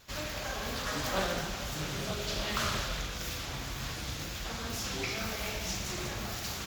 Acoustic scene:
crowded indoor